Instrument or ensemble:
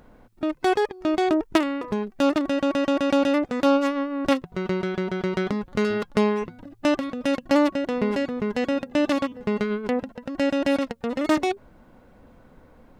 acoustic guitar